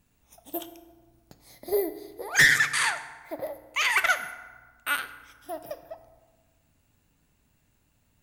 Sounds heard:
laughter, human voice